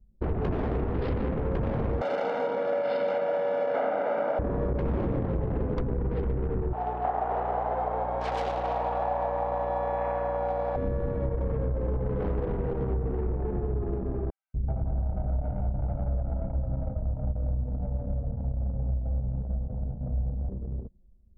Air Raid Soundscape
raid, cater, soundscape, air, siren, bombing, attack, planes